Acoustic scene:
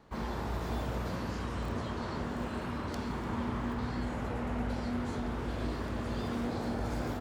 street